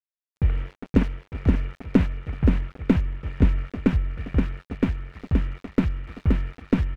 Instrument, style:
drum kit, rock